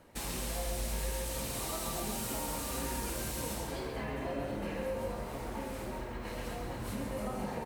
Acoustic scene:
cafe